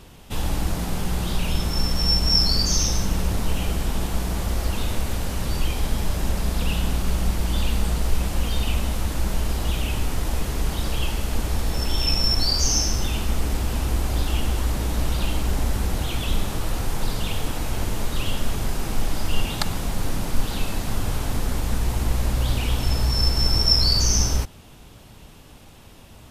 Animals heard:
Black-throated Green Warbler, Red-eyed Vireo